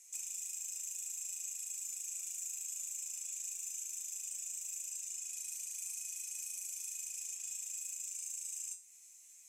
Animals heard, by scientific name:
Mecopoda elongata